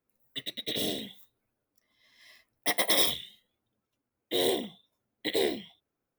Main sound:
throat clearing